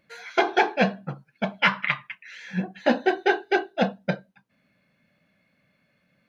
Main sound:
laughter